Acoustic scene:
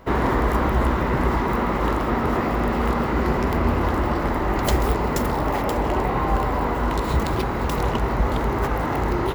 residential area